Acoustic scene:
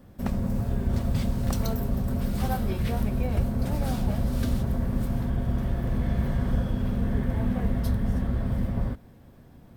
bus